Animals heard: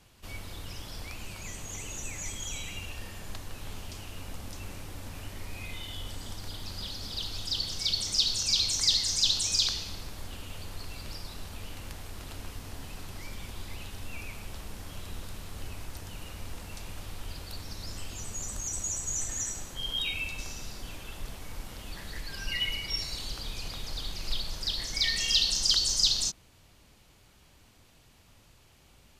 Black-and-white Warbler, Magnolia Warbler, Ovenbird, Rose-breasted Grosbeak, Wood Thrush